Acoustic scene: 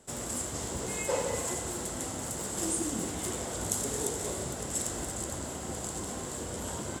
subway station